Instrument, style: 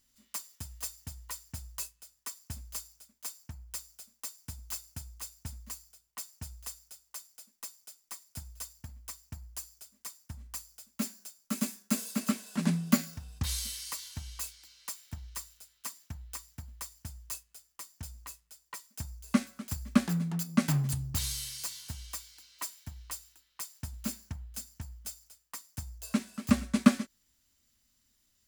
drum kit, neworleans